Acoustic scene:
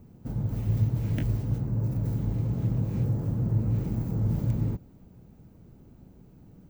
car